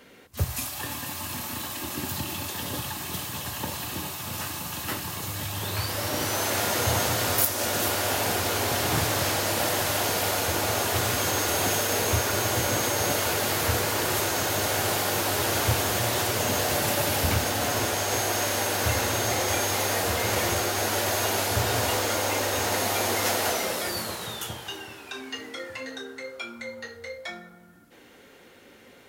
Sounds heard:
phone ringing, running water, vacuum cleaner